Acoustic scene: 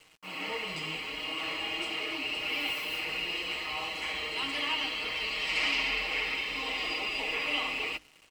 subway station